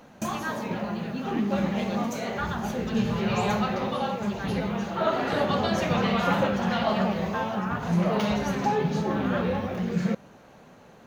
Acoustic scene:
crowded indoor